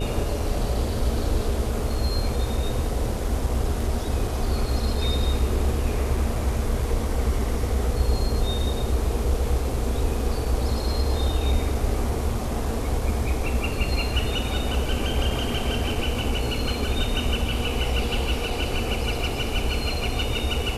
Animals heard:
Black-capped Chickadee, Northern Flicker